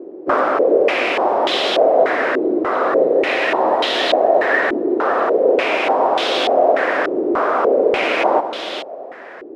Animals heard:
Northern Cardinal